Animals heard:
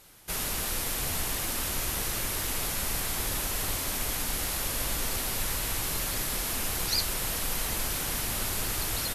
Hawaii Amakihi